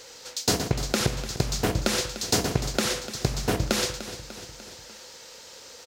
Raw Power 003
Produced for music as main beat.
industrial, raw, rock, drum